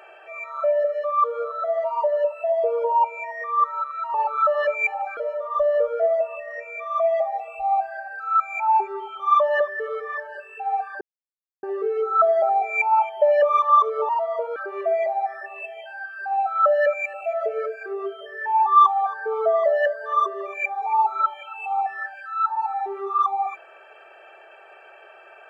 A longish synth Arp for anyone to use, pitch shift or mangle if you will, done using a vst called "Easy Jupit8r" and waves abbey road tape simulator